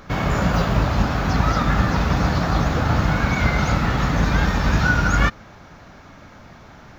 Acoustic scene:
residential area